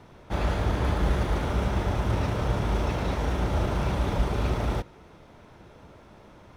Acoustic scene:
street